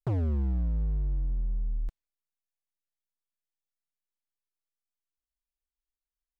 Made using LMMS.
High pitched bass which I have no idea why I made...